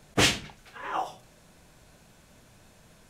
hit ouch
A somewhat distant indoors hit and a male ouch following it.
Sennheiser ME64 into a Tascam DR-70D